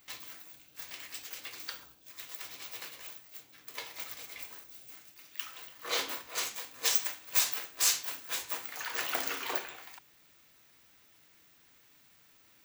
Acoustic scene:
restroom